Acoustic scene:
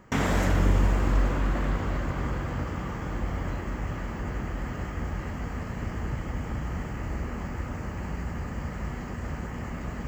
street